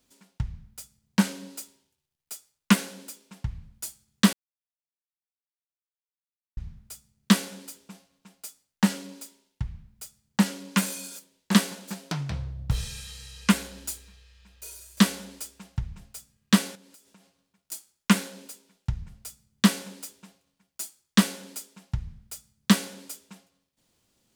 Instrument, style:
drum kit, country